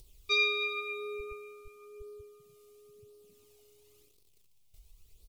Wine glass, tuned with water, being hit with an improvised percussion stick made from chopstick and a piece of plastic. Recorded with Olympus LS-10 (no zoom) in a small reverberating bathroom, edited in Audacity. The whole pack intended to be used as a virtual instrument.
Note G#4 (Root note C5, 440Hz).